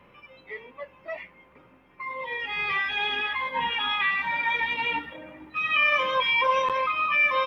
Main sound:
laughter